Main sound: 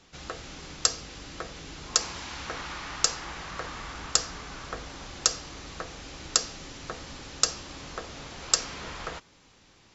valve